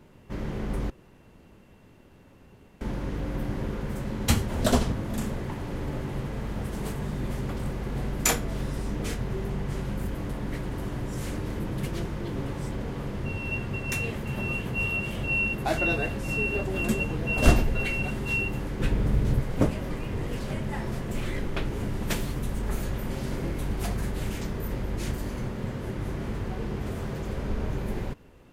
TRAM Metropolitano de Alicante
Recorded with a Zoom H5 on a tram L1 between Benedorm and Alicante approaching and passing the following stations La Vila Joiosa, Paradís and Venta Lamus at around 6pm 5th April.
jingle, Spain, tram-doors, Tram